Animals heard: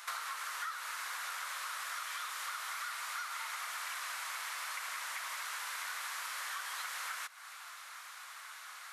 American Crow, Canada Goose